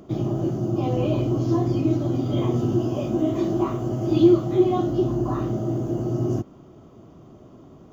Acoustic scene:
bus